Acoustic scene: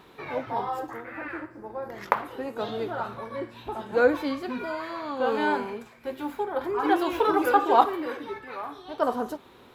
crowded indoor